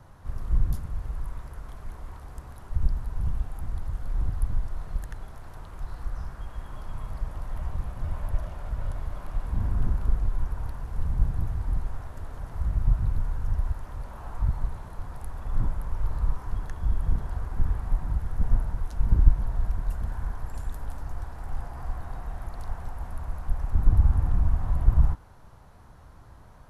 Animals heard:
Song Sparrow